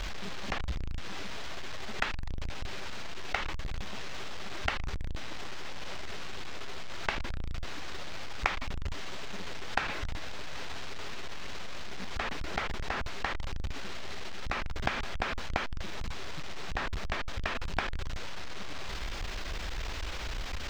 Snapping a belt with different levels of hardness.
Belt, Clap, Punch, OWI, Snapping, Thudding